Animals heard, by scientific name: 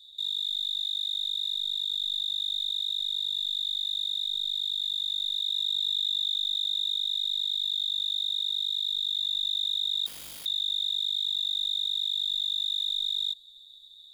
Oecanthus dulcisonans